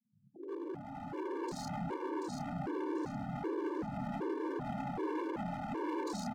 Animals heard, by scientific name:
Chorthippus brunneus